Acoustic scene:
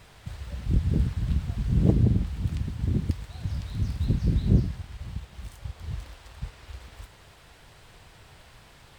park